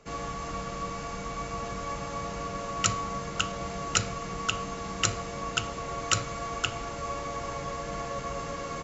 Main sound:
valve